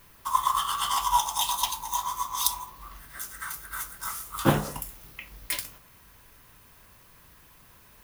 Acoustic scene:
restroom